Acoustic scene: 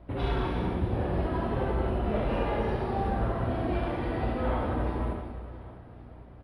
cafe